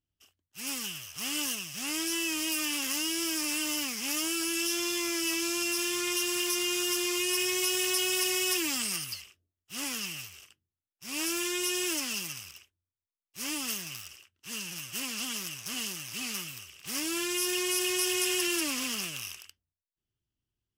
Blender / Mixer
Mono recording of a small cooking blender that, after some pitching and processing, I used as a layer for a robot's movement mechanism.
Gear: Oktava MC 012 -> JoeMeek VC1Qcs -> Audiofuse interface